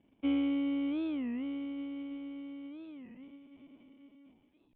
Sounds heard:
gong, percussion, musical instrument, music